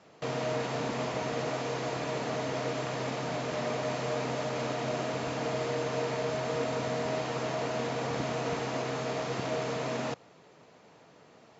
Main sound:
fan